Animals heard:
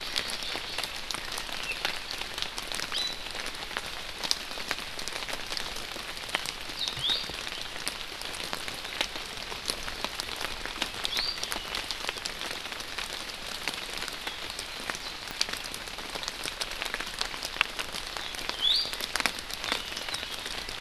Hawaii Amakihi, Iiwi